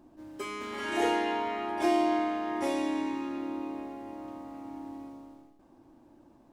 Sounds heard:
harp, musical instrument, music